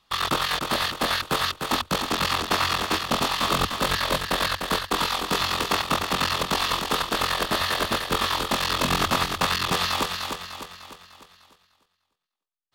synth riff done in fl studio on the wasp xt. of course multiple effects tuned.
150 bpm the key is not exactly relevant cuz its more of an effect fm riff.